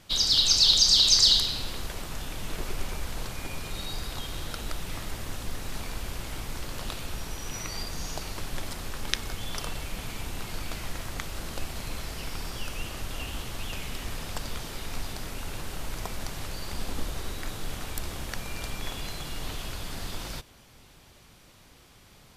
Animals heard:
Black-throated Blue Warbler, Black-throated Green Warbler, Eastern Wood pewee, Hermit Thrush, Ovenbird, Scarlet Tanager